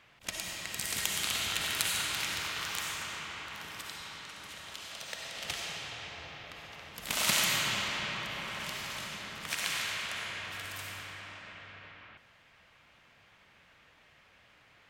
rocks falling in cave
OWI, cave, rocks-falling, film